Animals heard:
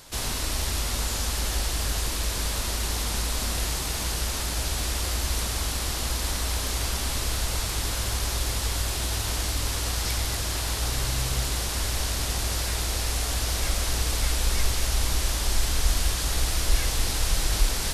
White-breasted Nuthatch